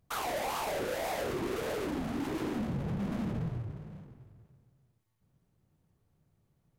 FX Laser house falling 3 128
Falling effect frequently used in electro house genre.
dance, effect, electro, falling, fx, house, laser, shots, synth